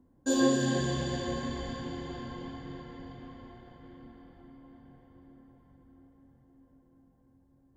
SFX Welcome
Fresh SFX for game project.
Software: Reaktor.
Just download and use. It's absolutely free!
Best Wishes to all independent developers.
automation, bionic, free-game-sfx, interface, robotic, windows